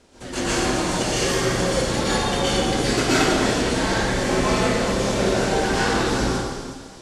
crowd int medium murmur restaurant busy buffet dishes cutlery tinkling Montreal, Canada
busy, Canada, dishes, medium, murmur